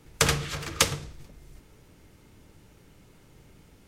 You can hear as someone hangs up a telephone abruptly. It has been recorded at the Pompeu Fabra University.